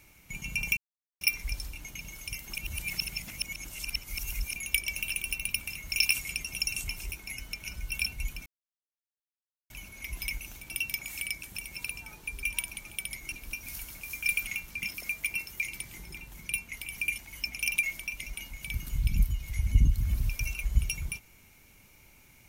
Sheeps Eating Grass